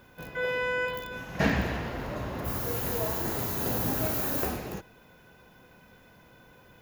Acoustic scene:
subway station